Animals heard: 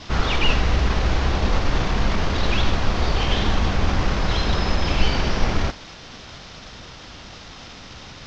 Black-throated Green Warbler, Red-eyed Vireo